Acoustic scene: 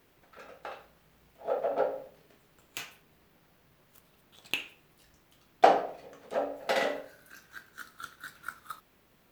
restroom